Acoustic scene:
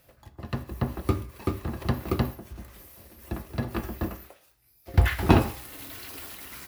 kitchen